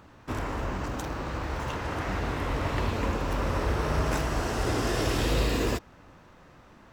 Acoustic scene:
street